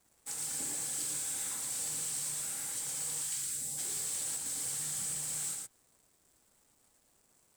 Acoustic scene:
restroom